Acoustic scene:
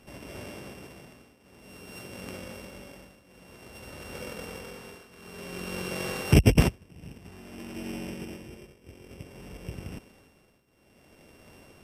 street